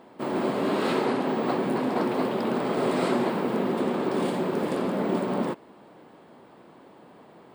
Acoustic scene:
bus